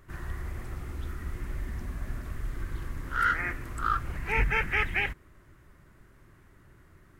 Elizabeth Lake 2 - Ducks and a Plane
An overcast December evening at Elizabeth Lake, around 5:00 PM. The sun is beginning to sink below the hills. Ducks can be heard feeding and vocalizing on the lake. Amplified in Audacity. Due to the amplification, a recording hiss is audible that I could not edit out without sacrificing some sound quality. I'll keep trying.
california, ducks, field-recording, nature